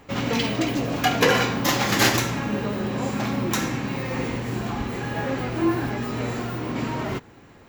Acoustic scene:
cafe